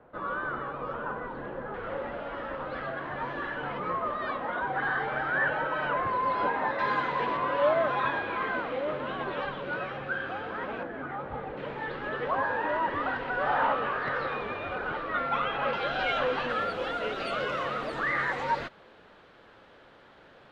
Families Playing At The Beach With Children
R.B. Winter State Park, the beach was packed, June 08, 2014. Sound captured across the lake of families having fun.